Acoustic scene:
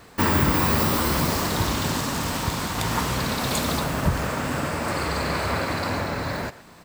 street